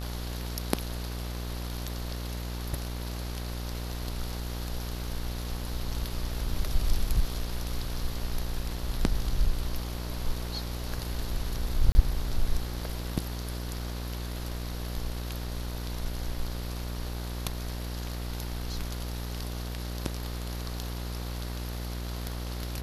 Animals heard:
Hawaii Amakihi